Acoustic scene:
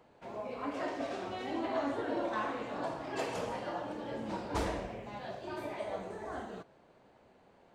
cafe